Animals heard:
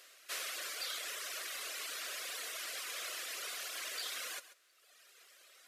Yellow-bellied Flycatcher